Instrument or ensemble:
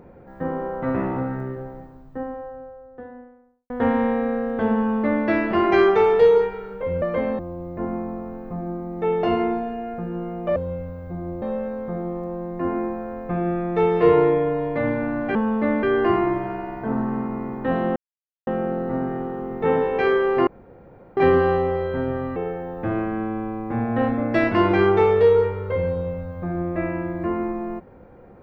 solo piano